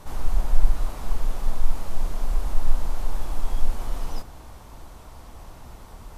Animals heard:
Black-capped Chickadee, Yellow-rumped Warbler